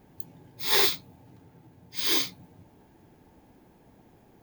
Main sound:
sniff